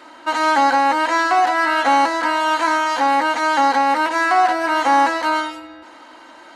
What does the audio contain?
Sarangi is a traditional instrument held upright and bowed across. Ambient/Sympathetic Stings to give a natural reverb.
From the Dhol Foundation Archive - Enjoy
Bow, Bowed, Indian, Sarangi, Skin, String, Tuned, Violin